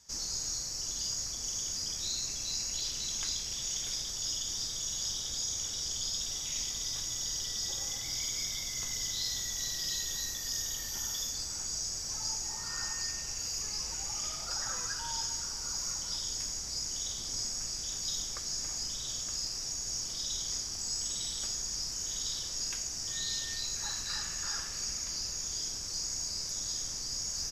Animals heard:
Pygmy Antwren, Rufous-fronted Antthrush